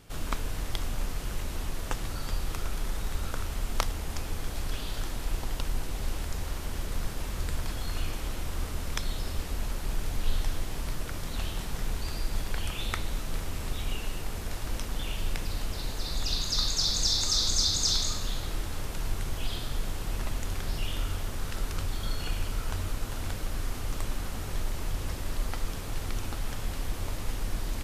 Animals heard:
American Crow, Eastern Wood pewee, Ovenbird, Red-eyed Vireo